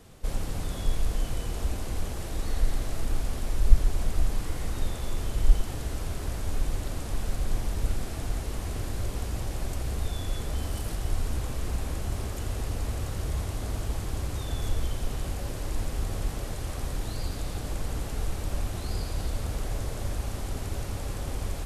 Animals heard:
Black-capped Chickadee, Eastern Phoebe